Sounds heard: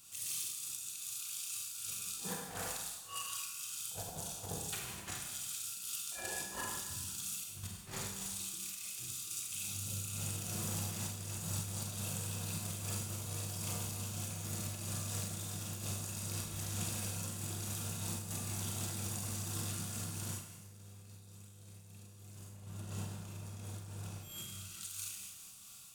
cutlery dishes, microwave, running water